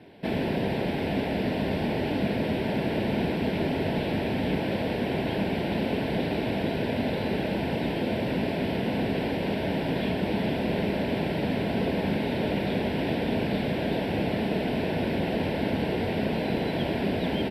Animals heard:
White-crowned Sparrow, unidentified bird